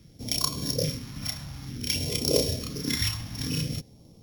Very distorted and digital sounds resembling dripping water in a cave with echoes and an animal growling. Recorded on mac Apple built in computer microphone. Sound was further manipulated in Reaper sound editor.
ambiance, dark, destruct, distorted, experimental-audio, f13, fnd112